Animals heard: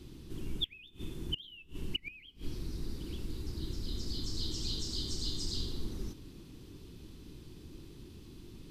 Chestnut-sided Warbler, Mourning Warbler, Ovenbird, Red-eyed Vireo, Scarlet Tanager